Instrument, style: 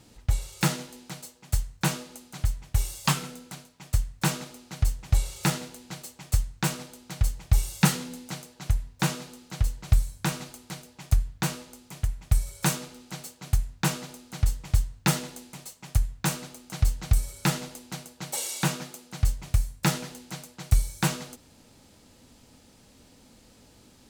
drum kit, funk